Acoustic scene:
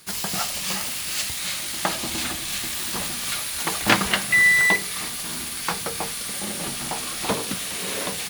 kitchen